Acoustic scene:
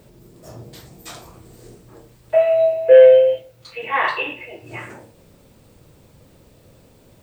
elevator